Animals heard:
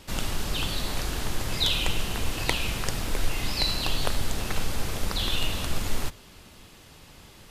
Blue-headed Vireo